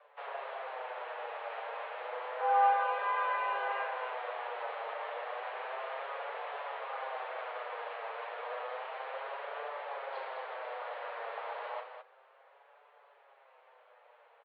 140812 Vienna SummerMorningWA R
Wide range 4ch surround recording of the summer morning cityscape in Vienna/Austria in the 13th district by Schönbrunn Castle. The recorder is positioned approx. 25m above street level, providing a richly textured european urban backdrop.
Recording conducted with a Zoom H2.
These are the REAR channels, mics set to 120° dispersion.